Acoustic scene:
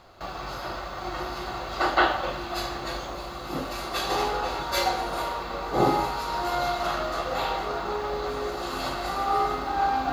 cafe